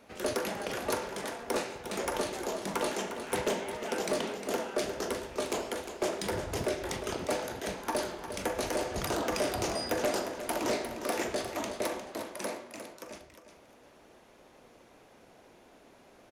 Masons are recorded here in the act of restoring the bright red sandstone stonework of Jodha Bai's palace in the ancient abandoned city of Fatehpur Sikri (1570), Uttar Pradesh, India
A UNESCO World Heritage site, the city was abandoned around 1585 due to a general lack of available water in the area.
mini-disc, A/D, sound forge process